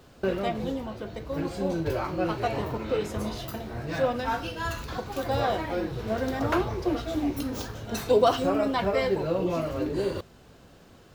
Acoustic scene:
restaurant